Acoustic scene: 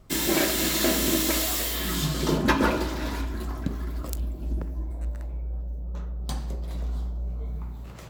restroom